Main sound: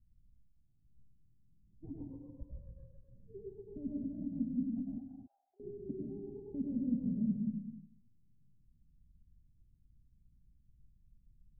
laughter